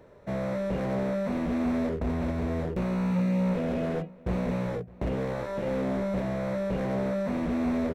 guitar riff
This is a heavy rock-riff I thought up and used to play a lot of years ago. It kind of stuck with me and I have worked it out in MMM2006, and it is slightly altered. Hope you enjoy!
riff, style, heavy, hardrock, guitar